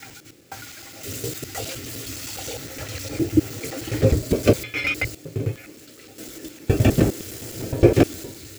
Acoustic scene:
kitchen